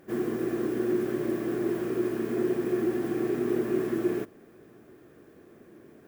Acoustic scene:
subway